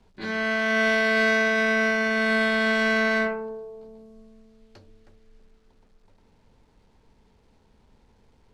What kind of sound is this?
Cello - A3 - other
Part of the Good-sounds dataset of monophonic instrumental sounds.
instrument::cello
note::A
octave::3
midi note::45
good-sounds-id::444
dynamic_level::mf
Recorded for experimental purposes
neumann-U87, single-note, cello, multisample, A3, good-sounds